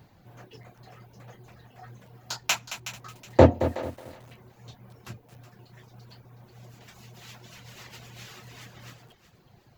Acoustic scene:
restroom